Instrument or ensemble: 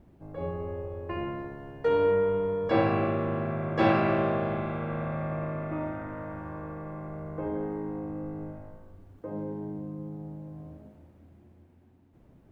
solo piano